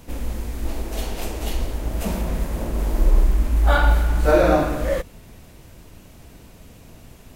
footsteps on wooden floor, female and male voices resonating inside an art gallery with few (but noisy enough) visitors. Edirol R09 internal mics